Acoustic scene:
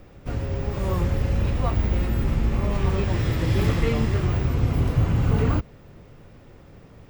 bus